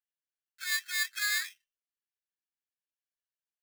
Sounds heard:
male speech and man speaking, speech, shout, human voice